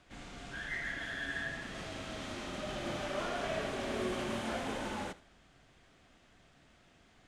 Un recorrido en la linea 9 del metro de CDMX, Mexico.
Abril 2022.
Grabado con FEL's 2x EM272 omni mics.
cdmx, field-recording, mexico